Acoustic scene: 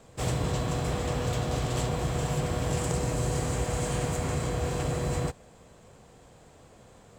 subway